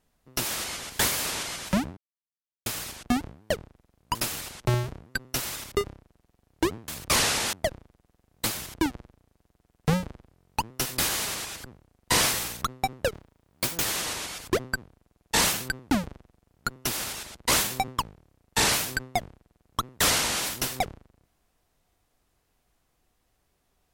A pitch mangled chunk of drums. No loops, but good for single hits. Recorded from a circuit bent Casio PT-1 (called ET-1).